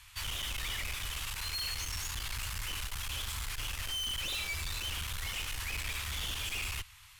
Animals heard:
American Robin, Hermit Thrush, Hermit Warbler